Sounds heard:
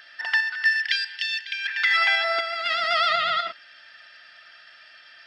guitar, plucked string instrument, musical instrument, music